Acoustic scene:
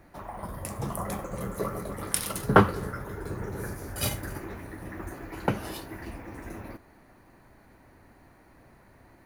kitchen